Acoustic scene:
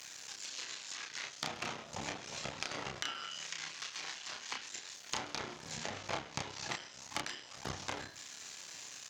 kitchen